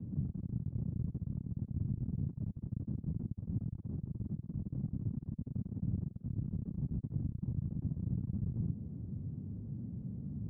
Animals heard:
Black-throated Green Warbler